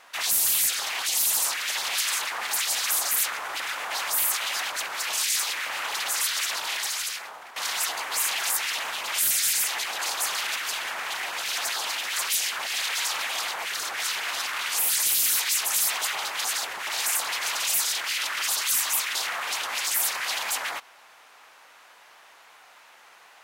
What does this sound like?
This sample is part of the “Wind” sample pack. Created using Reaktor from Native Instruments. Almost only higher frequencies. Very short and quick wind bursts. Could be a swarm of robotic insects.
ambient, drone, reaktor, soundscape, wind